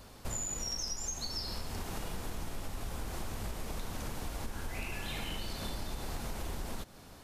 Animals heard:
Brown Creeper, Ovenbird, Red-breasted Nuthatch, Swainson's Thrush